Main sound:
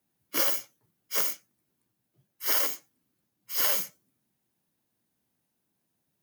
sniff